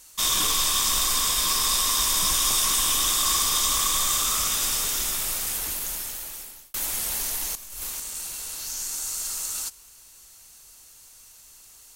ACC being thrown in water: This is a multi-purpose sound. Created by throwing an ACC tablet into water, clear bubbles can be heard. A strong fizzing sound is very prominent. It sounds like champagne being poured if you would listen to it closely, or a fizzy drink, even champagne. The bubbly sound of this effect gives it it's character. Recorded with the Zoom H6, Rode NTG.
OWI, fizzy, drinks, potion, chemical, carbonated, fizz, bubbles, bubbling, champagne